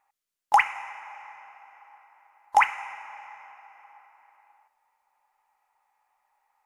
large.cave.acclivity Drip1.mix
mix, drip, processed, reverberation, cave